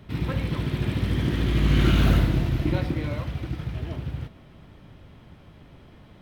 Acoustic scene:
residential area